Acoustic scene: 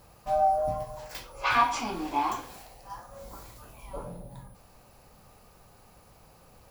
elevator